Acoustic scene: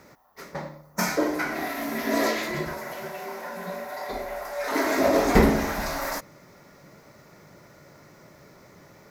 restroom